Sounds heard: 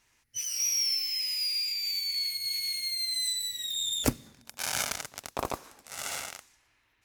fireworks, explosion